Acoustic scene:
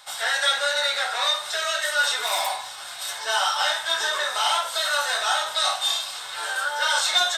crowded indoor